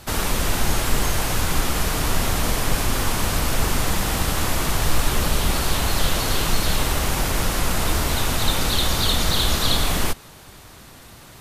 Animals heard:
Blackburnian Warbler, Ovenbird